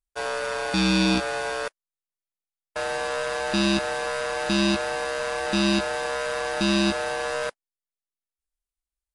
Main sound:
alarm